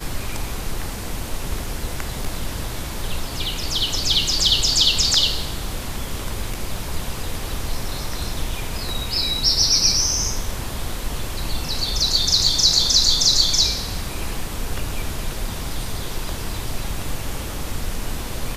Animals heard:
Black-throated Blue Warbler, Mourning Warbler, Ovenbird